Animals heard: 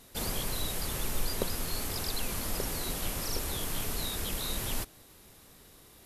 Eurasian Skylark